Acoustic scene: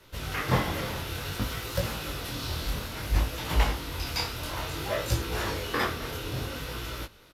restaurant